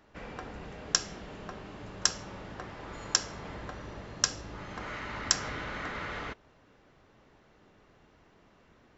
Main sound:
valve